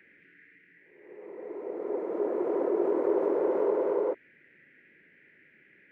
layered fx 1
delay, effect, psychedelic, fx